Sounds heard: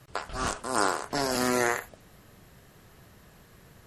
fart